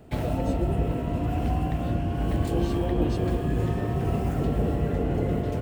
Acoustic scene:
subway